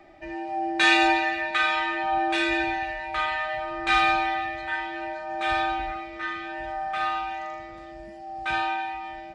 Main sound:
bell